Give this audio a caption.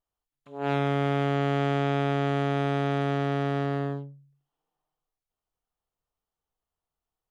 Sax Alto - C#3
Part of the Good-sounds dataset of monophonic instrumental sounds.
instrument::sax_alto
note::C#
octave::3
midi note::37
good-sounds-id::4641